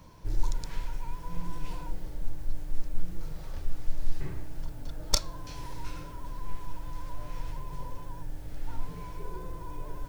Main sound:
mosquito